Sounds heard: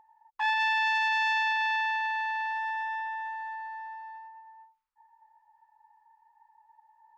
trumpet, brass instrument, musical instrument, music